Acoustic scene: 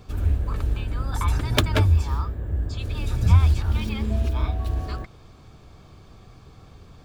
car